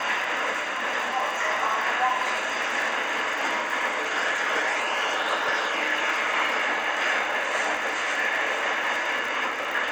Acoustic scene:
subway